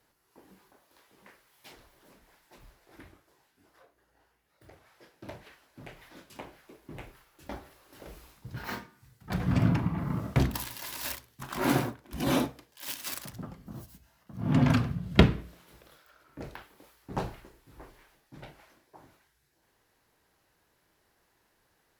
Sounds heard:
footsteps, wardrobe drawer open close